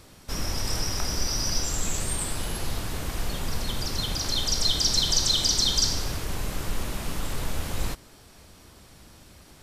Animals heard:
Blackburnian Warbler, Ovenbird